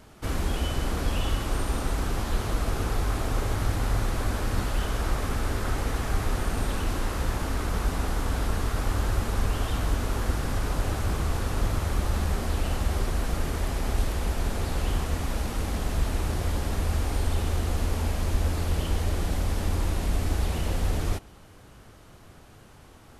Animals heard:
American Robin, unidentified bird